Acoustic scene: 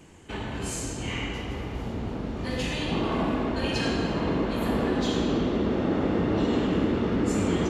subway station